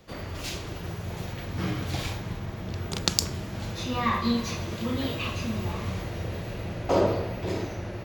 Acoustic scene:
elevator